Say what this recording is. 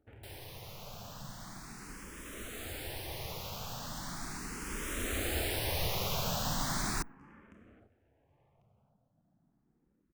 basketball high school gym1
basketball high school gym